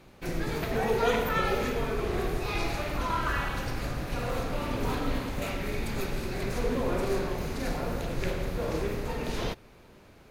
Stereo binaural recording, walking through a mall. Lots of chattering from the surrounding crowd.
crowd, murmur, stereo, binaural